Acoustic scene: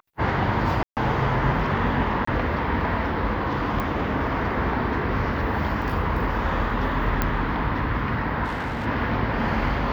street